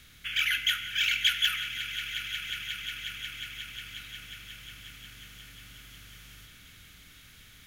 The sound of a blackbird in the morning.
Bird, Germany, Morning